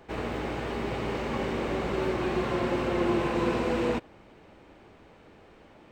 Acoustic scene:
subway station